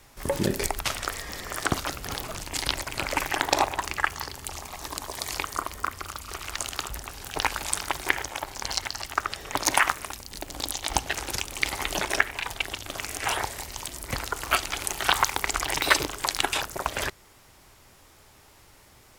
Pumpmkin Guts 5
Pumpkin Guts Squish
guts, pumpkin, squish